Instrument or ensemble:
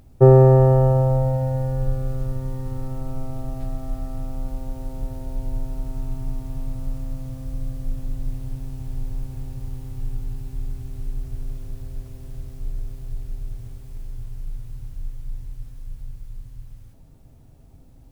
grand piano